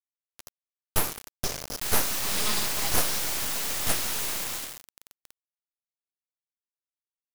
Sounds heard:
acoustic guitar, human voice, guitar, plucked string instrument, musical instrument, music